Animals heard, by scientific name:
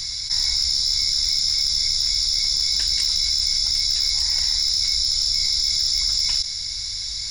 Boana albopunctata